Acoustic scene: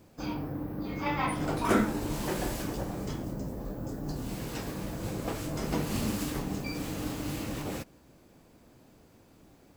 elevator